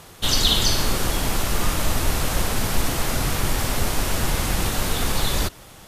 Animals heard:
Ovenbird